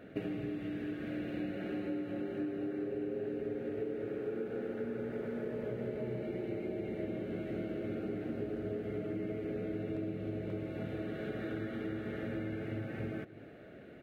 Slow Doom Vortex
HOW I DID IT:
JACK Rack 1 FX plugins: guitarix_distortion -> DJ EQ (mono) -> Chorus 2 (based on CSound orchestra by Sean Costello) -> MVerb -> Echo Delay Line (Maximum Delay 60s) -> Simple Amplifier.
JACK Rack 2 plugins: zita-reverb -> Stereo reverb -> Stereo width -> ZynEQ 10 Parametric Bands.
The microphone was 2 feet away from my face as I recorded my wife talking on the phone, while I would from time to time hum with my lips closely together. (If you undertake to make your own drone recording, then be sure to have the pop filter in place, just in case.)
It's a bit light on the bass-end because I thought that users could always add more bass to their taste to suit their purposes, if they wanted; IMHO, it's easier (and sounds better) to add bass to a sound lacking low-end than it is to try to reduce too much bass.
Enjoy!